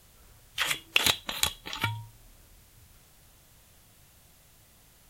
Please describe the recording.
opening a bottle with a turning cap.
bottle, open, turning, drink, twisting